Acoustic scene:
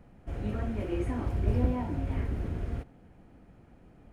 subway